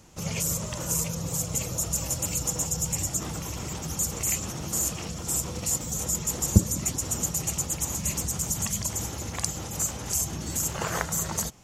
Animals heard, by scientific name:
Tettigettalna mariae